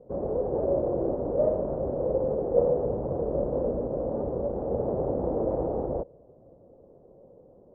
Townhall Tower Hannover
The magnificent New Town Hall was built at the beginning of the 20th
century. From the top one has a brilliant view. To record the town from
above would be brilliant on a day without wind. This is only a short
track. I used my Soundman OKMs and Sharp Minidisk MD-DR 470H.